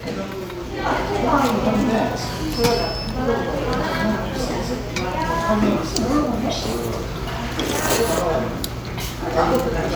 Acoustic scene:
restaurant